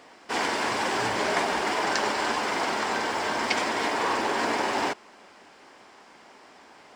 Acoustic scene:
street